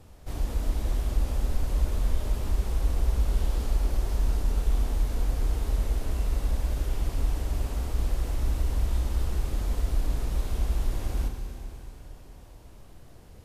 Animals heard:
Hermit Thrush, Red-eyed Vireo